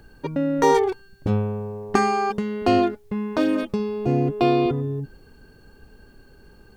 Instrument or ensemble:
acoustic guitar